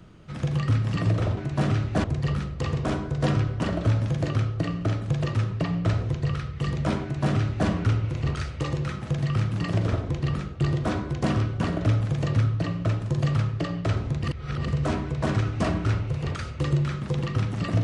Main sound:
drums